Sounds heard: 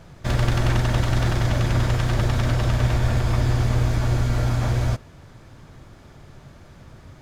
engine